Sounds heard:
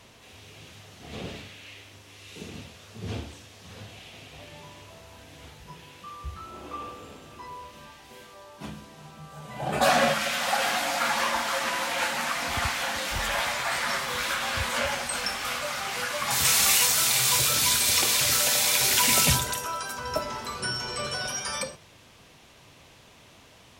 phone ringing, running water, toilet flushing, vacuum cleaner